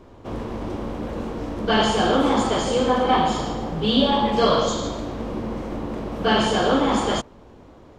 passeig de gracia station 1
Field recording taken at Passeig de Gràcia train station in Barcelona. Recorded with a Zoom H2.